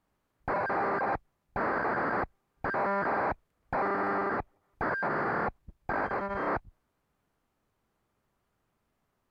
sound from a gdr robotron data cassette